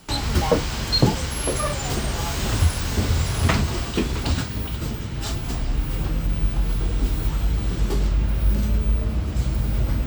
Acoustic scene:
bus